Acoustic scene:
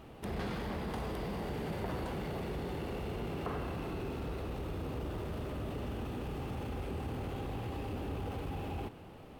subway station